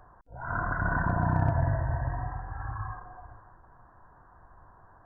Dinosaur Growl
dinosaur, jurassic, monster, growl, roar, rumble